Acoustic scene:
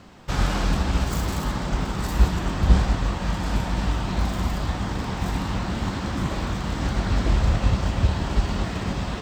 residential area